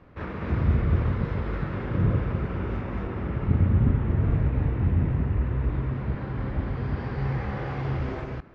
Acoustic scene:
street